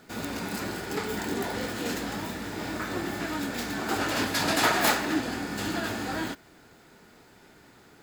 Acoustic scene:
cafe